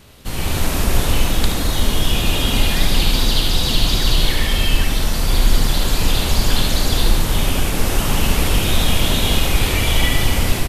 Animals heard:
Black-throated Green Warbler, Ovenbird, Red-eyed Vireo, Veery, Wood Thrush